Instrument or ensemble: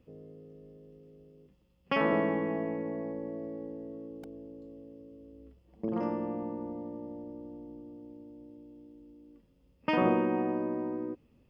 electric guitar